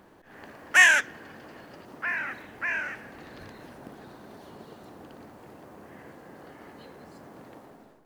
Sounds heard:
bird, wild animals, animal